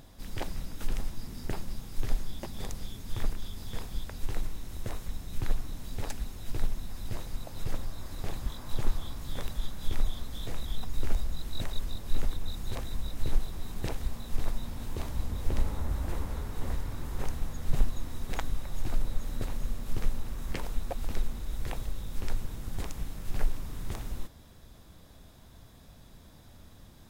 walking on the fall street
night, fall, cricket, insects, footstep, walk, footsteps, Japanese, field-recording, Japan, walking, steps